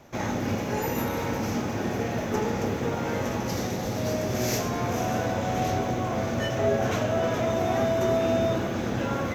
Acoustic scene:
crowded indoor